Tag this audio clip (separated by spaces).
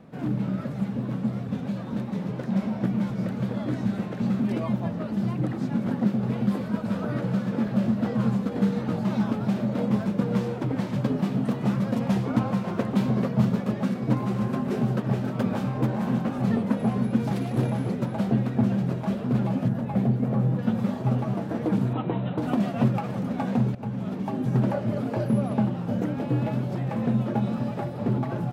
Atmosphere Fna Marokko Marrakech north Travel